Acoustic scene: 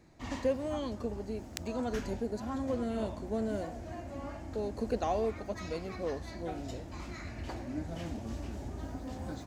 restaurant